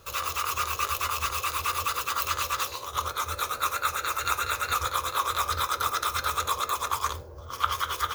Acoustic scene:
restroom